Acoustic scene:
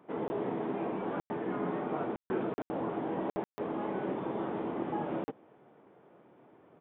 crowded indoor